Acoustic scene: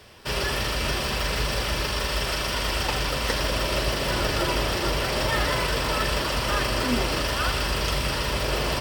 residential area